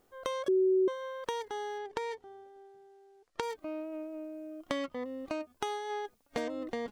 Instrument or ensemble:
acoustic guitar